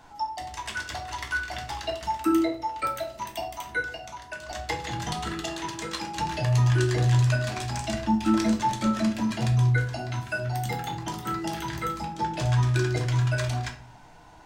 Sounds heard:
keyboard typing, phone ringing